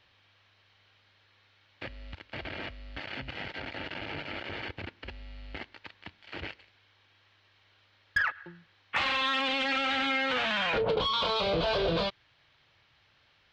A little scene. Listen! Done in Reason. Starts with some of the footsteps of Streety´s sister.